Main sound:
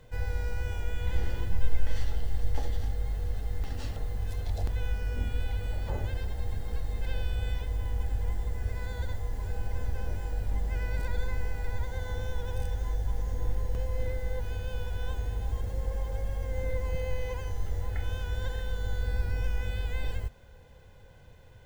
mosquito